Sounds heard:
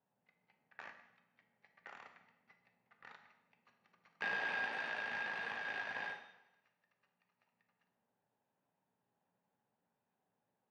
alarm, clock, mechanisms